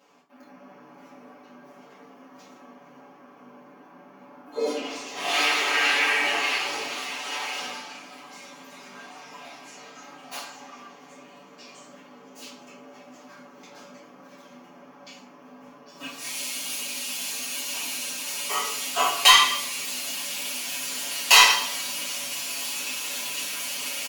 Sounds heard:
cutlery dishes, footsteps, light switch, running water, toilet flushing